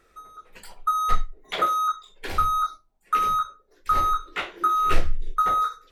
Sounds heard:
door open close